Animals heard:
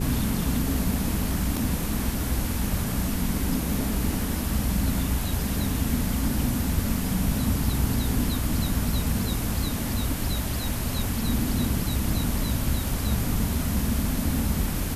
American Pipit